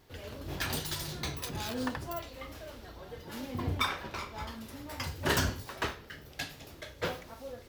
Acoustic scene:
restaurant